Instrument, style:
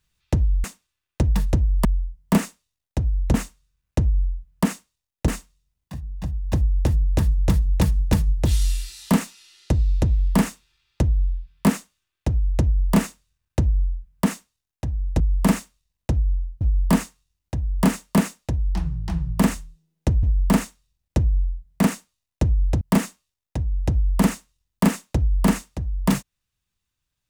drum kit, rock